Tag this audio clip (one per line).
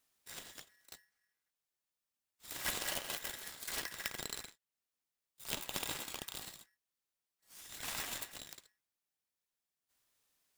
abstract
design
foam
plastic
polyfoam
sfx
sound
styrofoam